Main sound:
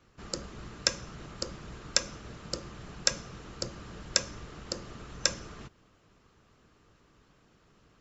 valve